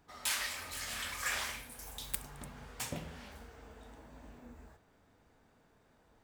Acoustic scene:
restroom